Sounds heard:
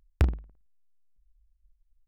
bass drum, drum, percussion, musical instrument, music